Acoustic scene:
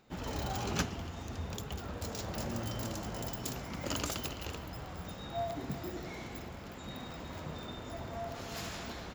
subway station